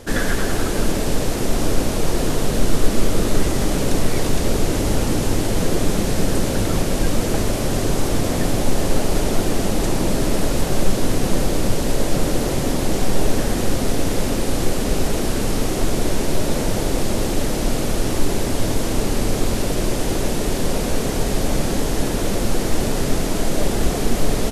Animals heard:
Erckel's Francolin